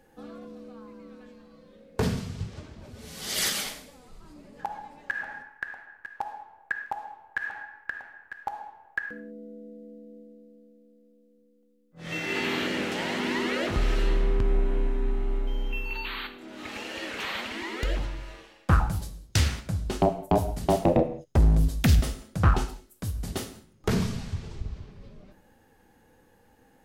a journey through space, alien encounter included.